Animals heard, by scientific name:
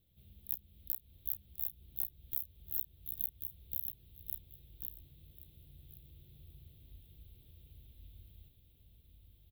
Dociostaurus jagoi